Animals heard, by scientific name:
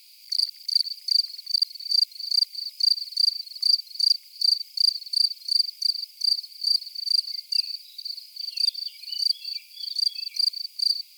Gryllus campestris